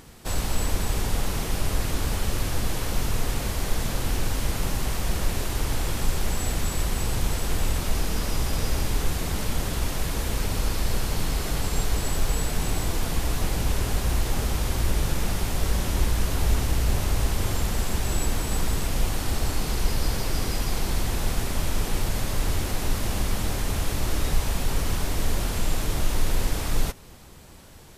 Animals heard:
Dark-eyed Junco, Golden-crowned Kinglet, Yellow-rumped Warbler